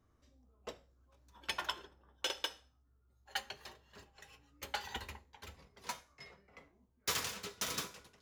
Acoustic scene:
kitchen